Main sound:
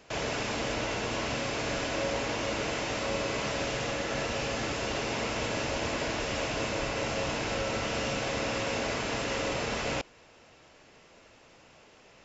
fan